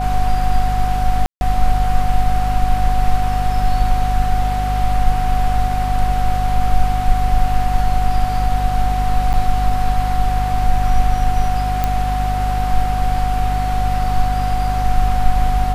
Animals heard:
Black-throated Blue Warbler, Black-throated Green Warbler